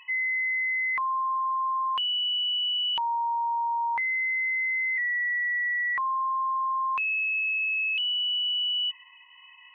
tmp3jtgoi9 (Webdriver Torso)
9 random high-pitched sinewave tones generated in Audacity.